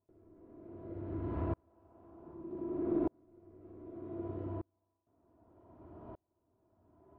sound-design that results in a dark swelling drone that could be used
to create an octave of various samples; made with Adobe Audition